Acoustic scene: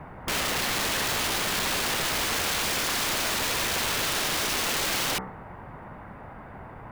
street